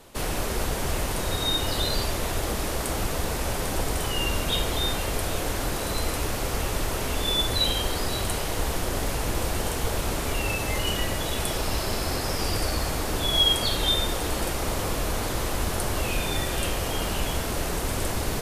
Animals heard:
Hermit Thrush, Orange-crowned Warbler